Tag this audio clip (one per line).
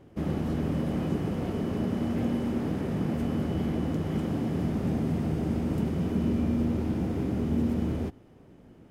plane
cabin
take-off
airplane